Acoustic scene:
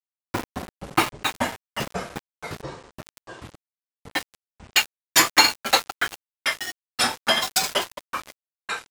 kitchen